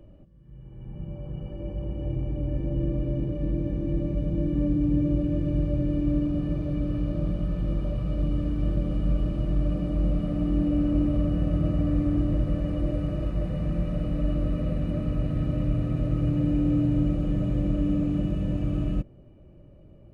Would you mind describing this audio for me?
LAYERS 023 - Thin Cloud-86
LAYERS 023 - Thin Cloud is an extensive multisample packages where all the keys of the keyboard were sampled totalling 128 samples. Also normalisation was applied to each sample. I layered the following: a thin created with NI Absynth 5, a high frequency resonance from NI FM8, another self recorded soundscape edited within NI Kontakt and a synth sound from Camel Alchemy. All sounds were self created and convoluted in several ways (separately and mixed down). The result is a cloudy cinematic soundscape from outer space. Very suitable for soundtracks or installations.
cinimatic, cloudy, multisample, pad, soundscape, space